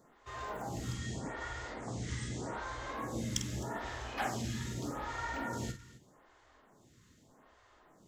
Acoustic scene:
restaurant